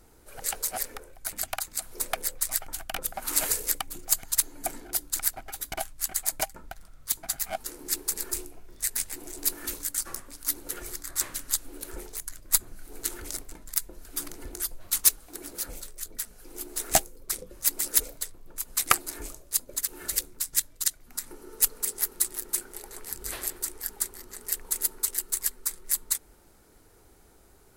Sonic Postcard AMSP Nataly Eric
AusiasMarch, Barcelona, CityRings, SonicPostcard, Spain